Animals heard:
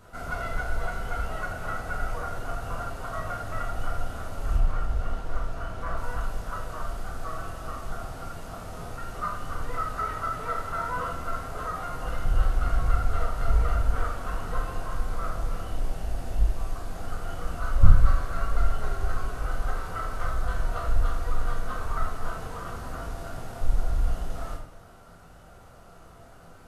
Canada Goose